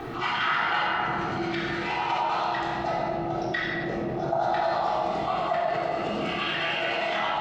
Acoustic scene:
restroom